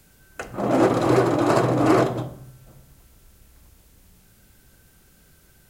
Vanha, puinen seinäpuhelin. Puhelimen kampea, veiviä kierretään, luuri ylös ja alas. Välillä pelkkä kiertoääni, välillä myös pirinää. Erilaisia. (L.M. Ericsson & Co. Trade-Mark, Stockholm).
Paikka/Place: Suomi / Finland / Helsinki, Lauttasaari
Aika/Date: 31.08.1983
Suomi, Soundfx, Receiver, Luuri, Field-Recording, Landline-telephone, Veivi, Phone, Crank, Tehosteet, Finland, Veivipuhelin, Dial, Kampi, Ring, Finnish-Broadcasting-Company, Handle, Yle, Yleisradio, Puhelin, Telephone